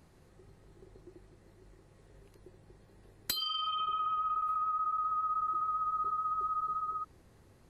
cukraus dangtelis42
metal lid spinning on various surfaces, hit by other objects